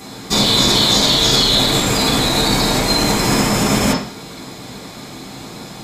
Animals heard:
Ovenbird, Winter Wren